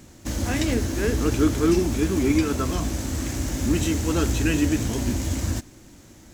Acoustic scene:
crowded indoor